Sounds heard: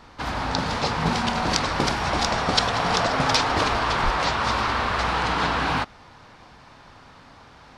run